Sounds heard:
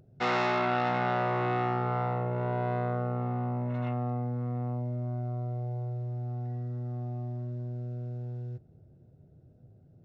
guitar, plucked string instrument, musical instrument, music